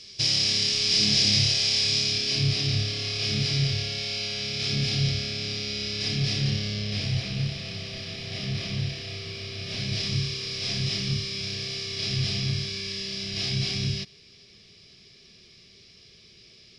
2 guitar goove loop 1
i think most of thease are 120 bpm not to sure
1, groove, guitar, hardcore, loops, rythem, rythum, thrash